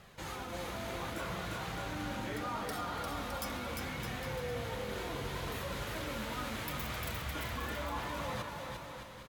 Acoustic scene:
restaurant